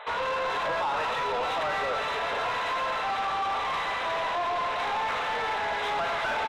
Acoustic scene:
restaurant